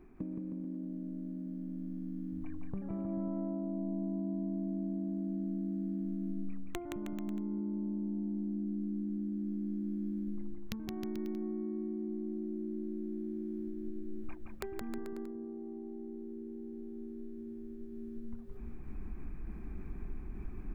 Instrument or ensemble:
electric guitar